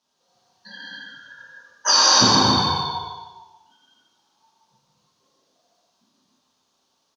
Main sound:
sigh